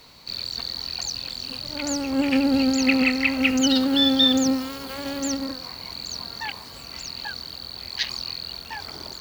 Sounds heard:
buzz, insect, wild animals, animal